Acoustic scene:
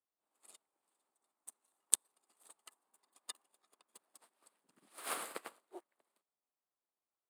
street